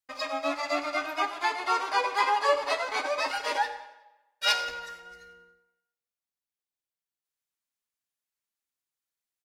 Violin Abuse
Effect of someone who can't play the violin... but he's trying
pain, violin, ear, abuse, noise